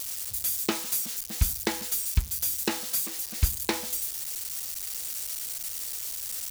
funk acoustic drum loops